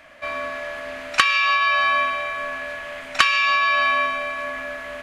Campanes Asil Vilallonga
This sound was recorded with an Olympus WS-550M and it's the sound of the asylum Vilallonga bells ringing at eleven o'clock.
eleven, bells, ring, asylum